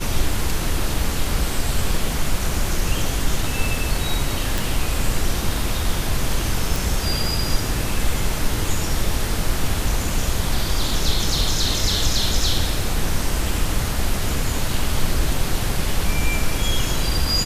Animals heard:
Black-capped Chickadee, Black-throated Green Warbler, Hermit Thrush, Ovenbird